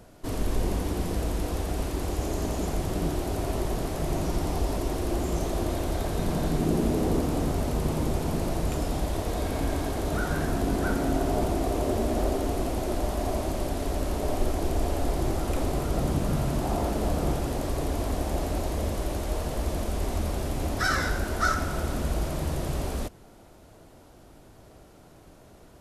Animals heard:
American Crow